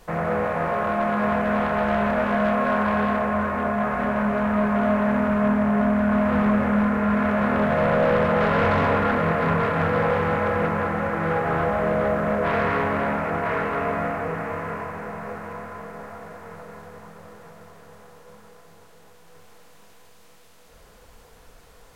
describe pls
404440 C S erokia corsica-s-sigj-erokia-remix-1-140bpm
remix, ambient, atmosphere, drone, soundscape, erokia, dark, pad, cinematic